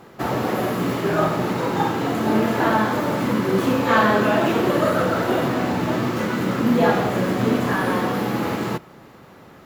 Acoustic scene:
crowded indoor